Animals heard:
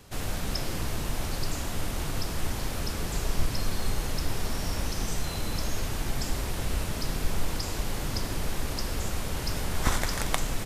Black-throated Green Warbler